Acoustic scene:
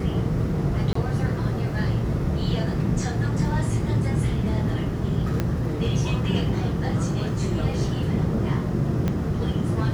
subway